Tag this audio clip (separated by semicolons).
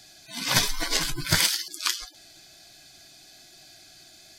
plastic; wrap; bubble; ruffle